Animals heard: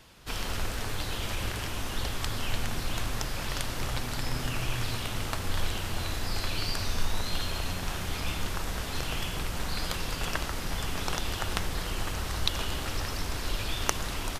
Black-throated Blue Warbler, Eastern Wood pewee, Red-eyed Vireo